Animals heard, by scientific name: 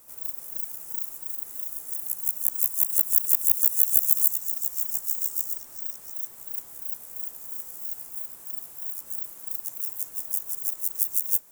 Chorthippus vagans